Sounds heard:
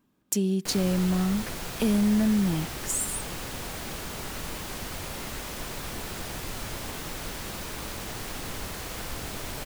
female speech and woman speaking, speech, human voice